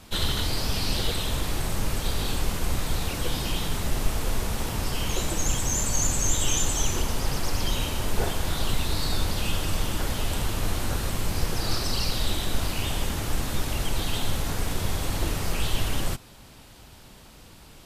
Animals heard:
Black-and-white Warbler, Black-throated Blue Warbler, Hairy Woodpecker, Mourning Warbler, Red-eyed Vireo